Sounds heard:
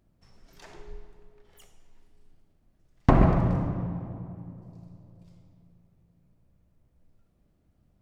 slam, door, domestic sounds and home sounds